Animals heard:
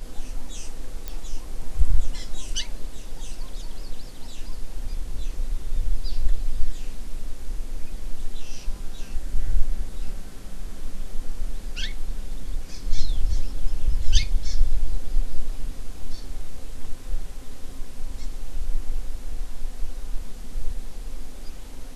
Hawaii Amakihi